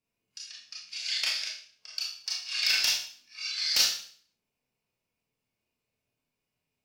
Sword Sheath
Sword Re-Sheathing sounds x3.
Made with a dagger i have got at home & its sheath.
Not high quality, but enough for my application.
May be useful to someone.
Combat, Dagger, Game, Medieval, Ready, Sheath, Unsheath, War, Weapon